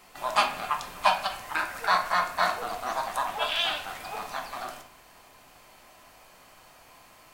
Graznido de Ocas, pastor en la pradera de El Egido.
Geese honking, gooseherd in the meadow of El egido
Grabado/recorded 30/10/14
ZOOM H2 + SENNHEISER MKE 400